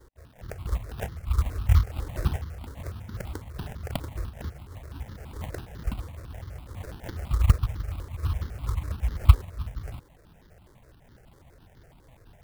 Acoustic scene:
park